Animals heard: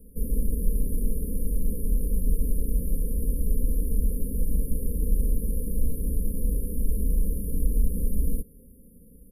Red-breasted Nuthatch